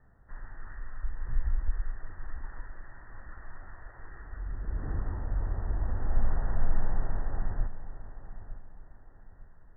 Birds taking of
This is a recording of really big flock of birds, taking a shower on the ground, in my driveway. I decided to see if i was lucky enough to get the sound of them, without disturbing them. I was in luck alright, and i got a real nice sound of their bathing, piping, and later their take-off, as a cat came too close. I would say, there was about 500 - 700 birds, so it gets nice and loud when they fly away.
This was recorded with a TSM PR1 portable digital recorder, with external stereo microphones. Edited in Audacity 1.3.5-beta on ubuntu 8.04.2 linux.
birds, loud, eating, birdbath, take-off, birdflock, birdnoise